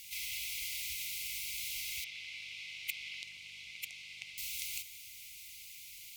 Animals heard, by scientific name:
Poecilimon ornatus